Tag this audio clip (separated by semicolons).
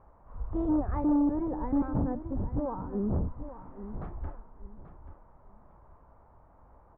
clack; can; garbage-can